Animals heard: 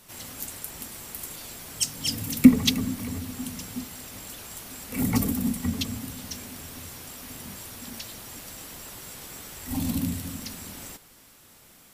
Lesser Masked-Weaver